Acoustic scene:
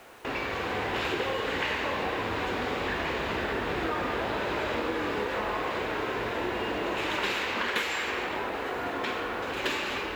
crowded indoor